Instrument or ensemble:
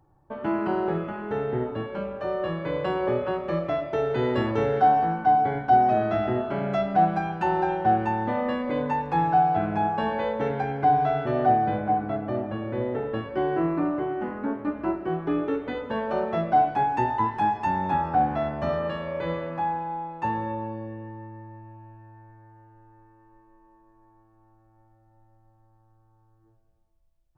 solo piano